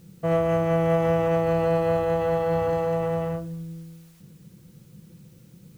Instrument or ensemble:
contrabass